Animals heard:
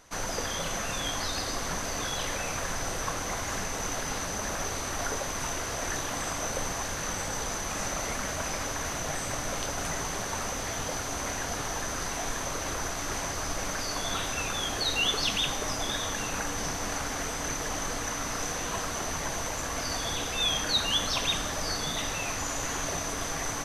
Rufous-breasted Wren